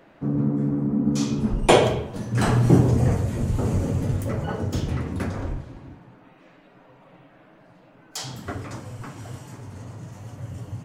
Elevator descending and then ascending two floors. No peaking, but the electric motor sound is somewhat weak, and the recording has been processed to remove noise. Recorded at Shelby Hall, The University of Alabama, spring 2009.